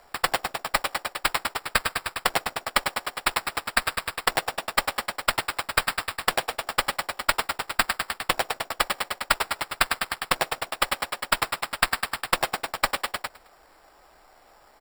Drum Loop Solo Clap - 119 Bpm
bpm, 119, solo, loop, clap